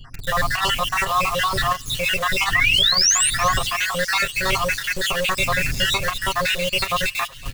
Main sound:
siren